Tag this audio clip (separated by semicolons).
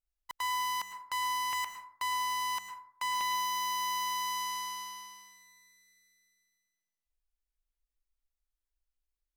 audacity; computer; death; doctor; flatline; game; half; heart; hl2; hospital; life; medical; monitor; mono; rate; surgery; tone